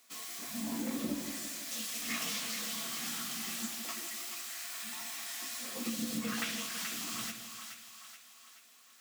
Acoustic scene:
restroom